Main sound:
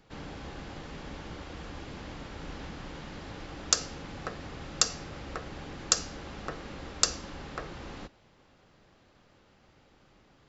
valve